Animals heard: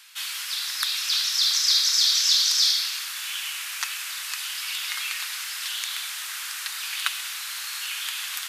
Eastern Wood pewee, Ovenbird, Red-eyed Vireo